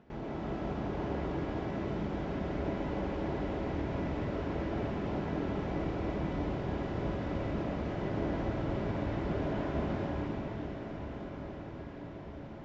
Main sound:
fan